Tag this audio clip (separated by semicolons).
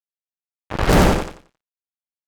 body-hit; impact; bag; rucksack